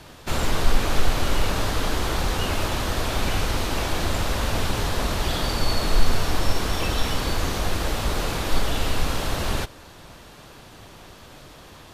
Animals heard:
Black-throated Green Warbler, Eastern Wood pewee